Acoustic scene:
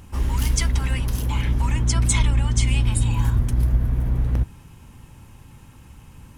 car